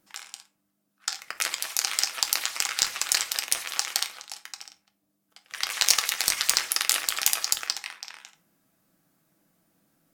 Different sounds from a spraypaint, recorded close-up with a MKH8060